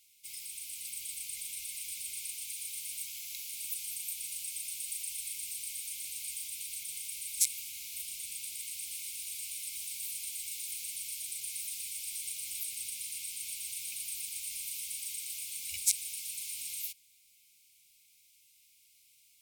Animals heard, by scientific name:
Leptophyes albovittata